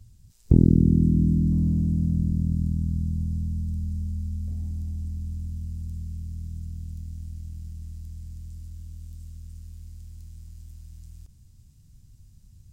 Bass - piano - final
It is a sample recorded with an electric bass, using M-AUDIO Maya 1010, in order to analyze its spectrum content
1010, baixo, bass, fraco, m-audio, maya, piano